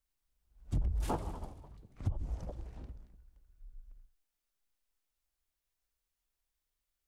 Monster Footsteps 01
This is an edited file of an artificial monster created with sinths, real steps and multi-band EQ. Hope you like and find it helpfull
Effect, Monster, footsteps